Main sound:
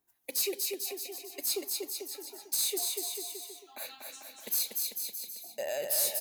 sneeze